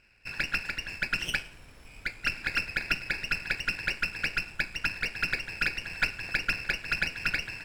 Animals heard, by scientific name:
Dendropsophus minutus, Dendropsophus nanus, Leptodactylus podicipinus